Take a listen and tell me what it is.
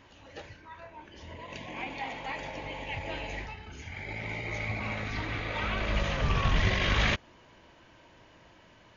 walking arround caxinas
caxinas, portugal, sounds, street